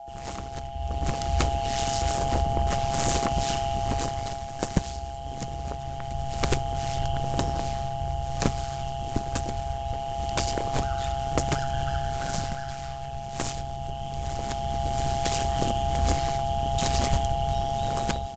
Flag Flapping and Birds 2
Birds and nature ambience throughout recording.
bird, blow, cloth, flag, flap, movement, outdoor, wind